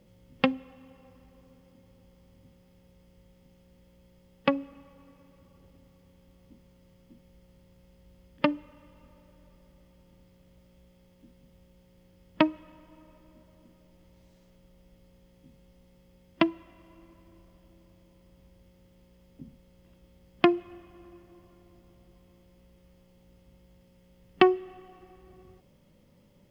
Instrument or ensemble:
electric guitar